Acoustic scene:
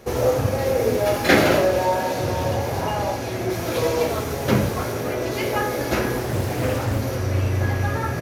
cafe